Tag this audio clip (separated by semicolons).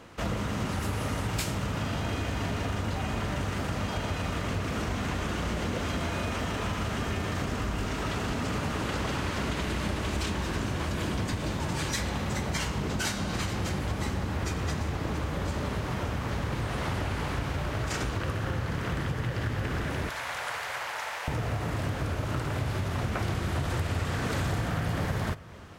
Castellammare-del-golfo; leaves-rustling; nature; sea